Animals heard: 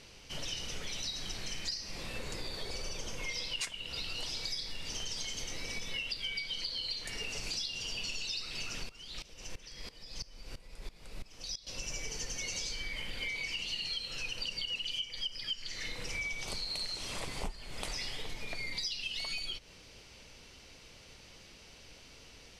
Apapane, Hawaii Creeper, Iiwi, Warbling White-eye